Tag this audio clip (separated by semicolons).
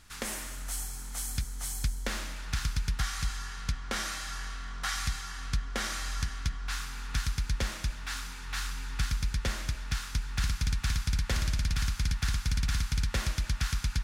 drum-loop; drums; metal